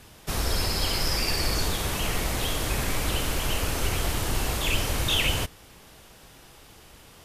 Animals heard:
American Robin, Orange-crowned Warbler, Western Tanager